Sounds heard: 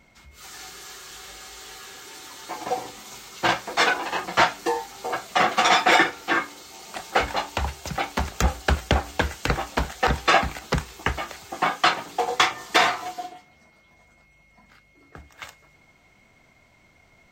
cutlery dishes, footsteps, running water